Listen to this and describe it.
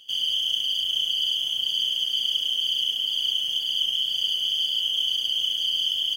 Night Air at Purlkurrji
A night atmos recorded 100 metres from our camp. Mostly crickets a light breeze and the occasional camp clatter.
An MS stereo recording done with a sennheiser MKH416 paired with a MKH 30 into a Zoom H4n and “sweetened” in Reaper.
atmos, australia, field-recording, outback, soundscape